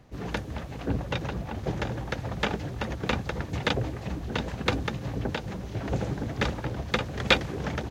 Horsewagon int start:drive slowly:stop
Horsewagon from 18th century
drive, horse, interior, start, stop, wagon